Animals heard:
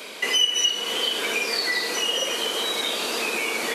Apapane, Red-billed Leiothrix